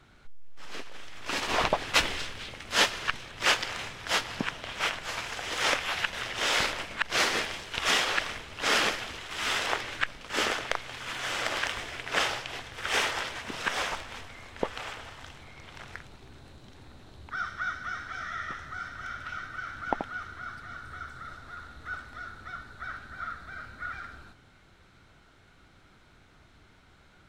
walking in the woods in Johnson City, NY, Sept 28, 2015
recorded on a pocket MP3 player with built-in mic, I added a limiter, no other processing
some crows joined in at the end